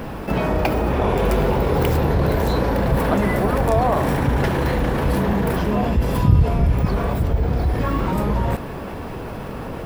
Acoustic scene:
street